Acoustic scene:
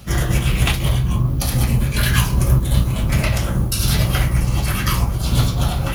restroom